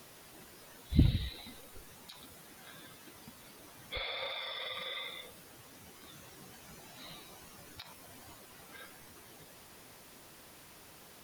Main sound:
sigh